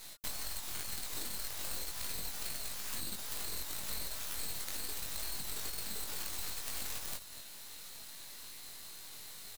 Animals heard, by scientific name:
Gryllus campestris